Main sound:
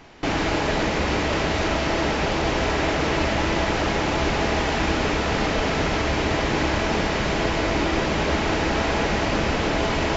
fan